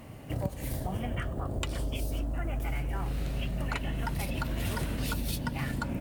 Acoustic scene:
car